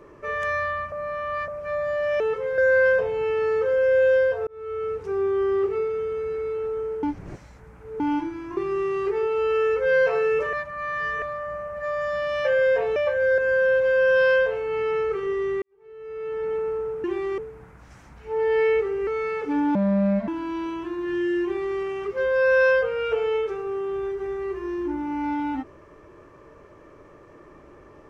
Ralph Vaughn Williams' Six Studies in English Folk Song III practice performance session
clarinet, english, folk, practice, ralph, session, six, song, studies, vaughn, williams